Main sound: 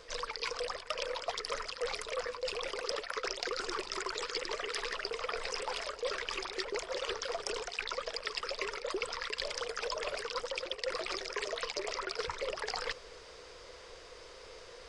stream or river